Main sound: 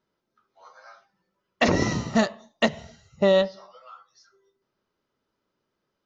cough